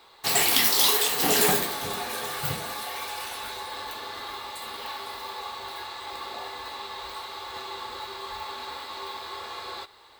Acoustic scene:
restroom